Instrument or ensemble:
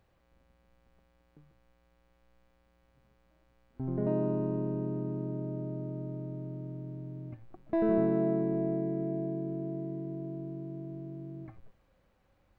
electric guitar